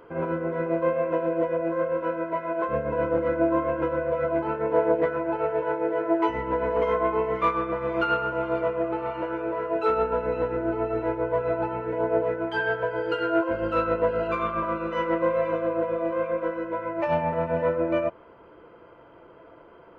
Desert ambient music
I recently came across a weird instrument on FL-studio that really captivated me. It is a mix between a synth and a guitar (in my opinion) and I liked the mood of it. What resulted with experimenting is this weird desert like ambient music that can be looped if neccesary.
Made with FL studio 21.
ambience, ambient, atmosphere, cinematic, dark, desert, drone, mood, music, processed, sci-fi, synth, vibe, weird